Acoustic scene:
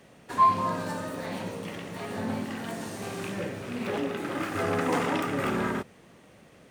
cafe